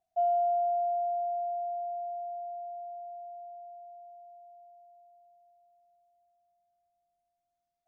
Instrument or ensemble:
vibraphone